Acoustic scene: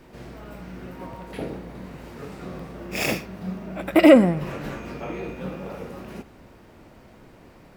cafe